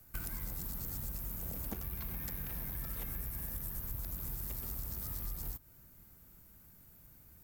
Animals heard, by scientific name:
Roeseliana roeselii